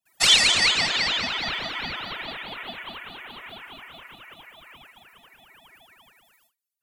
Multisampled 20 inch Istanbul Mehmet ride cymbal sampled using stereo PZM overhead mics. The bow and wash samples are meant to be layered to provide different velocity strokes.
cymbal, drums, stereo